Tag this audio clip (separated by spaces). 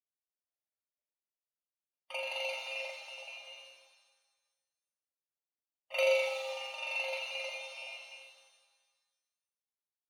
Contraption Recording Spring